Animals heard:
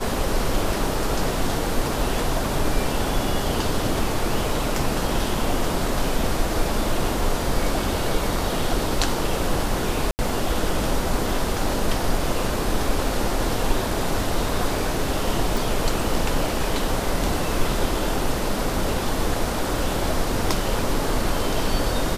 Hermit Thrush, Scarlet Tanager